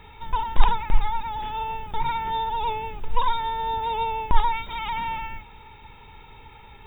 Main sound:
mosquito